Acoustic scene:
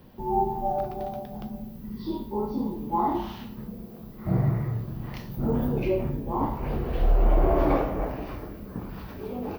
elevator